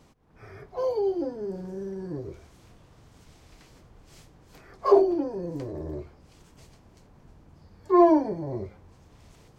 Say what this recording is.
Igor18B-repeated statement
A recording of my Alaskan Malamute, Igor, while he is waiting for his dinner. Malamutes are known for their evocative vocal ability. Recorded with a Zoom H2 in my kitchen.
bark, dog, growl, howl, husky, malamute, moan, sled-dog, wolf